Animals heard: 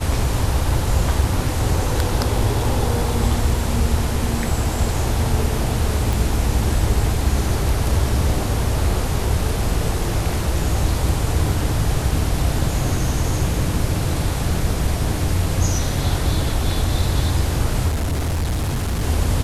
Black-capped Chickadee